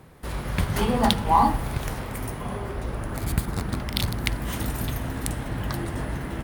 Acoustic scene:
elevator